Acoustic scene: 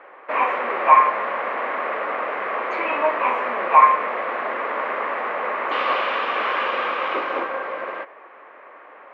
subway